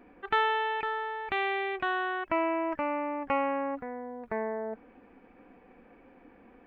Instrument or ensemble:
electric guitar